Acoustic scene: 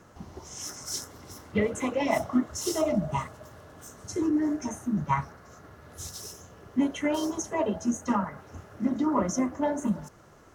subway